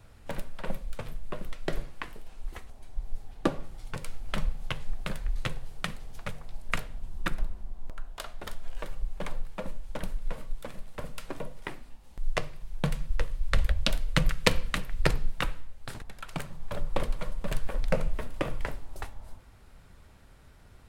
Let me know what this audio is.
Walking stairs with shoes: various speed of walking with heel shoes up and down some wood staris
feet, stairs, walking, staircase